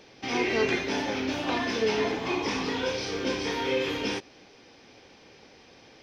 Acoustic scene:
restaurant